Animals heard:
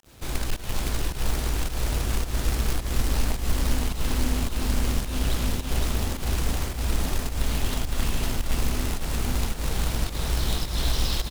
Ovenbird, Red-eyed Vireo